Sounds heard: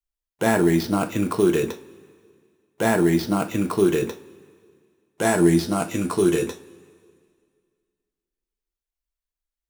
breathing, respiratory sounds